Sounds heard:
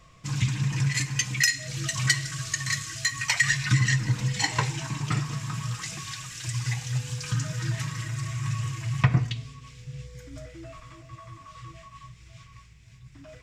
cutlery dishes, phone ringing, running water